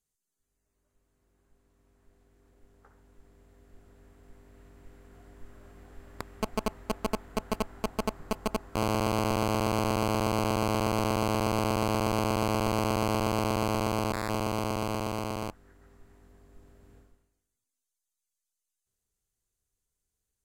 cell phone interference with speaker
The sound of and interference between a phona and a speaker.
phone, interference, UPF-CS13, campus-upf, speaker